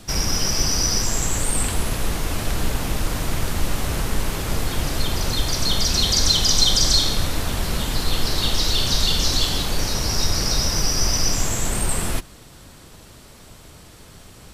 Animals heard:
Blackburnian Warbler, Ovenbird